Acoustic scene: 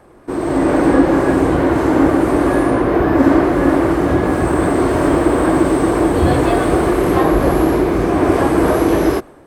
subway